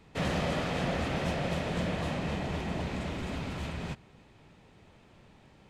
Train Passing By (Krippen)
A train passing by in the area of Krippen, Germany. It's like ab and flow. But with a train!
close-proximity, train, train-passing-by